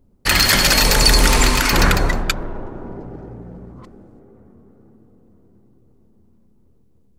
Metal warehouse door opened with chains
A large metal gate with chains being opened recorded with a zoom H6
open, gate, Metal, clank, close, door, chain, warehouse, opening